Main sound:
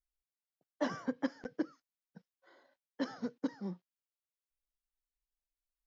cough